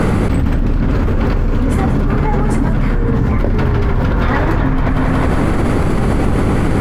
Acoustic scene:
bus